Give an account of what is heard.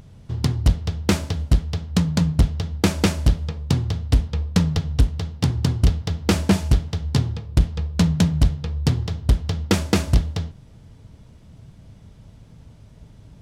Rock drum loop
My first drum loop created on my Yamaha electronic drums. Recorded into a laptop and then edited in audacity